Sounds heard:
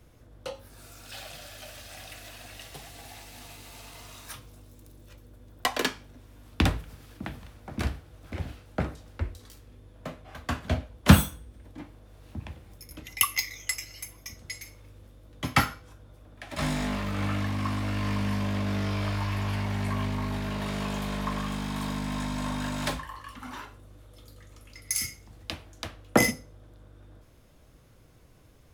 coffee machine, cutlery dishes, footsteps, running water